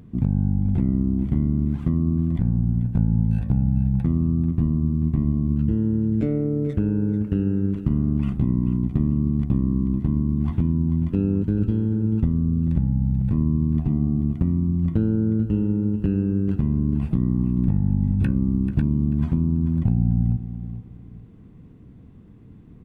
Bass - Walking Feel
12 measure, 110bpm walking bass line with 6-2-5-1 progression in C Major
bass, electric, jazz, walking